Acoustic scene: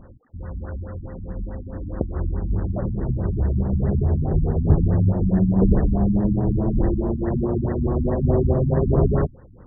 bus